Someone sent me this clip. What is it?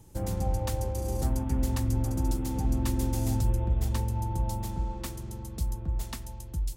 Kawaii Logo
Playful, silly and lightweight loopable electronic track with non-intrusive sounds.
ambient, animation, anime, cartoon, cute, dance, edm, electronic, electronica, funny, happy, intro, kawaii, logo, loop, music, outro, playful, positive, relaxing, silly, soundtrack, sweet, underscore, vlog